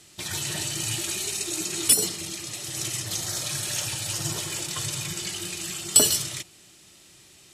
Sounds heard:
cutlery dishes, running water